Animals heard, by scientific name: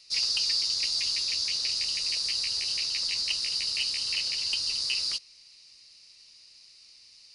Sphaenorhynchus surdus